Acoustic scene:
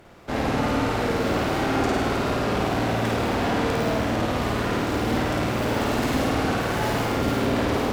subway station